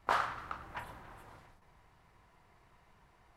Small bomb with hit
Small bomb exploding and making a crash. Can be used as gunshot. Recorded with Zoom H1.
Pequena bomba explodindo e fazendo barulho de batida. Pode ser usado como tiro de arma. Gravado com Zoom H1.
explosion, bomb, hit, tap, bang, shot, banging, exploding, artillery, boom